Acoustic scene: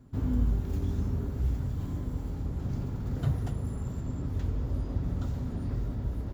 bus